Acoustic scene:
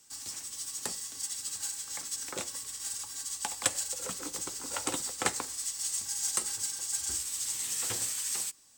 kitchen